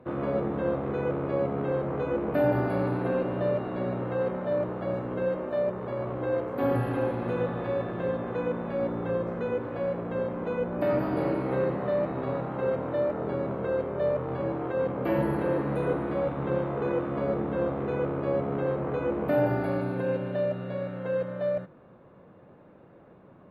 Genre: Horror
My old school style of horror music